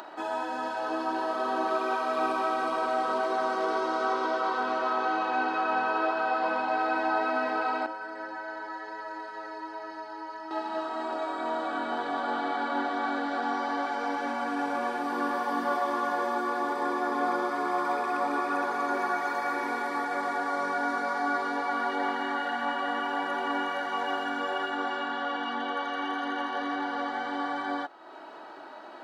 relaxation music #36
Relaxation Music for multiple purposes created by using a synthesizer and recorded with Magix studio.
Like it?